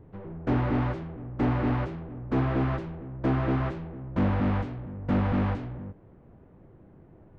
trance coder 7 Bangbang 130
A little more upbeat than the melodic one.
95, trance, techno, bpm